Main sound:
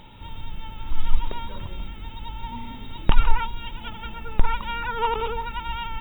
mosquito